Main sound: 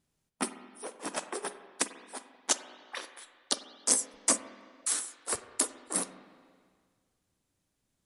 snoring